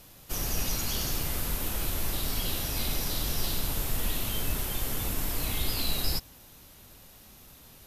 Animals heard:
Black-throated Blue Warbler, Chestnut-sided Warbler, Hermit Thrush, Ovenbird, Red-eyed Vireo